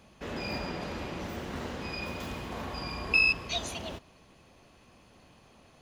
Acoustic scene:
subway station